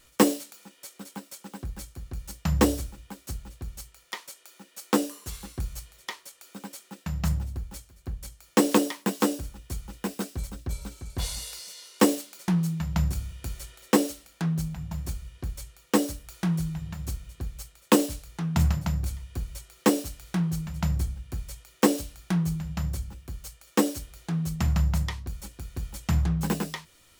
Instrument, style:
drum kit, afrocuban